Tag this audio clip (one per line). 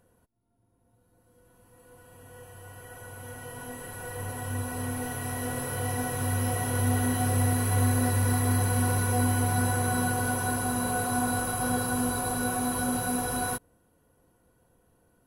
soundscape
space
divine
multisample